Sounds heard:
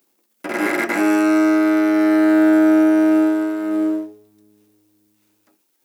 bowed string instrument, musical instrument, music